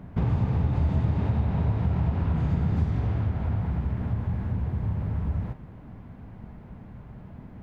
Elevator to subway (metro) station in Vienna, Austria
Inside an elevator at a subway (metro) station in Vienna, Austria. XY recording with Tascam DAT 1998, Vienna, Austria
Subway, Field-Recording, Transport, Metro, Elevator, City, Stereo, Public, Travel